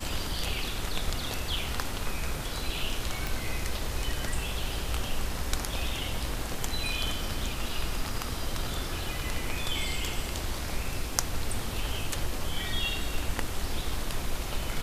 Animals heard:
American Robin, Ovenbird, Red-eyed Vireo, Unknown, Wood Thrush, Yellow-rumped Warbler